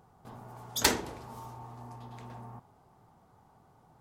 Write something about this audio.
opening a dryer